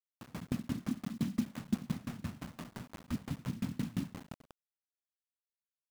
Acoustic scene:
residential area